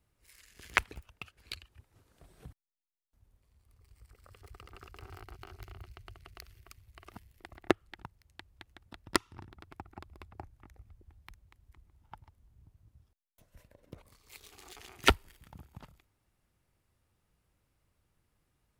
caja de gafas
box, caja, close-up, crack, gafas, glasses